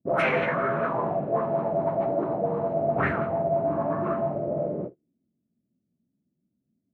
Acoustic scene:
subway